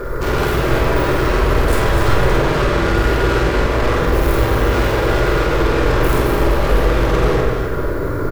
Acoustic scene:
elevator